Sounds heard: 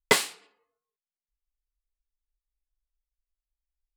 snare drum, drum, percussion, musical instrument, music